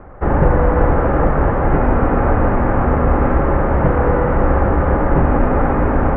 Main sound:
slide rail